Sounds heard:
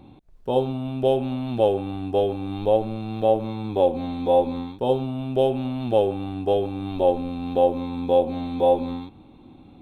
singing, human voice